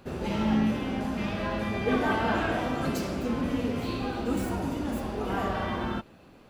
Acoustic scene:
cafe